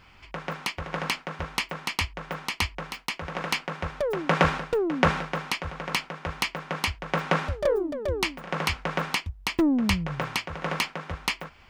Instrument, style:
drum kit, neworleans